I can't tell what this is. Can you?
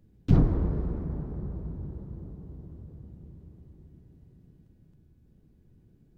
Low pitched boom noise + reverb
reverb, design, big, boom